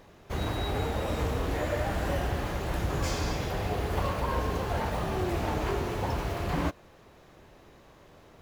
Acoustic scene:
subway station